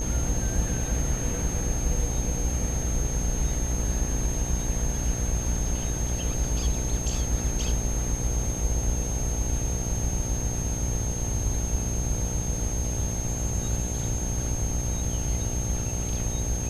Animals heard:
White-browed Sparrow-Weaver